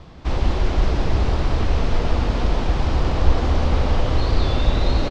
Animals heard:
Eastern Wood pewee, Red-breasted Nuthatch